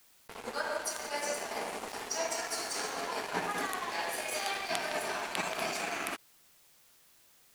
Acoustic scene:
subway station